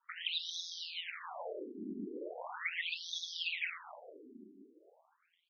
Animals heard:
Black-headed Grosbeak